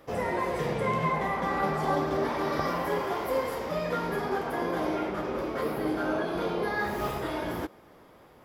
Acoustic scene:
crowded indoor